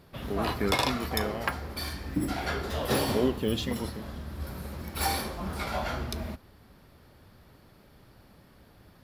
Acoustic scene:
restaurant